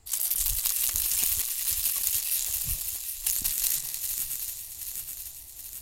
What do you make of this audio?
baby shaker
SonicSnaps, Germany, January2013, Essen